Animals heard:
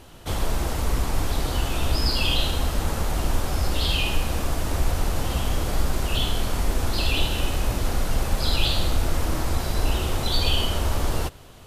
Red-eyed Vireo